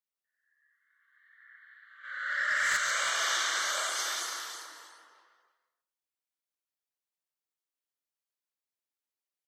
Ghost Fx
A processed 909 ride cymbal... I went on a mad processing excursion for about 10 mins, threw in lots of crap and ended up with this.
ghost, eerie